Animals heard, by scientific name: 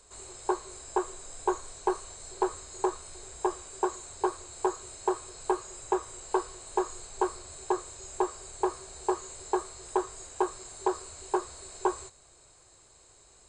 Boana faber